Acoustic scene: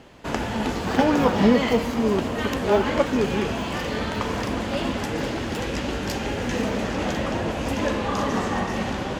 crowded indoor